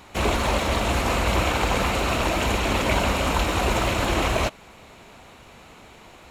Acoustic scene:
park